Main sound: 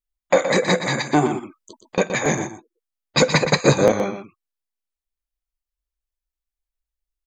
throat clearing